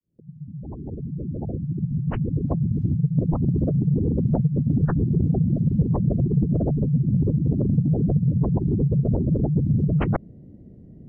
Read the description on the first file on the pack to know the principle of sound generation.
This is the image from this sample:
At this point the left channel's volume was extremely low compared to the right channel. I did boost it up in a sound editor by compressing a coule of times. However, the sound on the left channel is mostly noise... possibly due to the low volume...
I still think there is quite a lot of sound variation from one iteration to the next... but at this point I got tired and decided to stop for the day. More tomorrow.